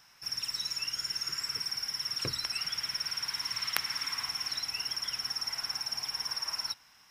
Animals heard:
Red-cheeked Cordonbleu